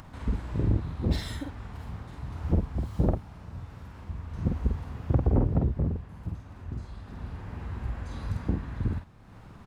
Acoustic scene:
car